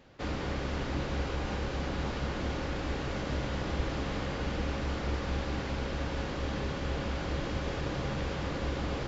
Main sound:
fan